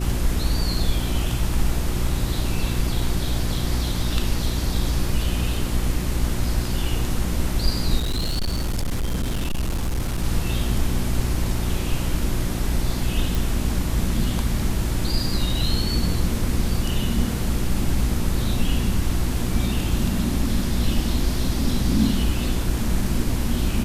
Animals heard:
Eastern Wood pewee, Ovenbird, Red-eyed Vireo